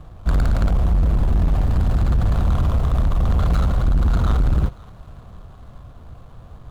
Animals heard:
unidentified bird